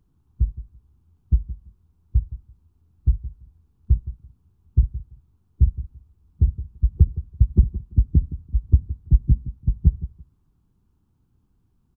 This is the sound of a heart beating. The heart beats slow at the beginning but speeds up at the end of this audio track. This sound was created by the use of a towel and it was edited in Reaper.